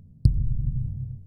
FD808A Bass Drum
drum hits processed to sound like an 808
drums, drum, 808, machine, kick